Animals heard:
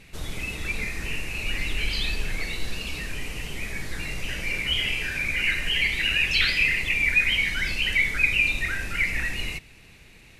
Red-billed Leiothrix